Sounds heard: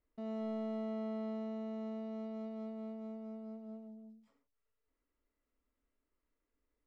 wind instrument and woodwind instrument, musical instrument, music